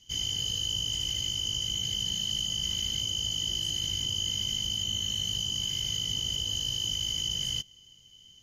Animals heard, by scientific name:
Oecanthus latipennis